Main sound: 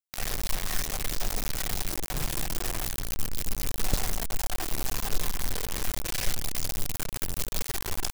mosquito